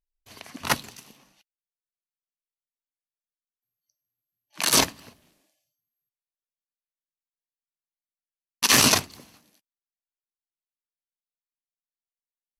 Velcro Rips
Ripping open a velcro bag
152, GARCIA, MUS, Pull, Pulled, Rip, Rips, SAC, Velcro